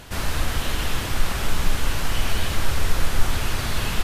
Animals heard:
Red-eyed Vireo